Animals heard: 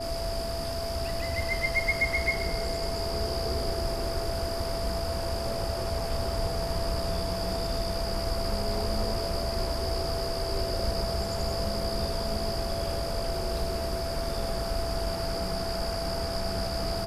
Pileated Woodpecker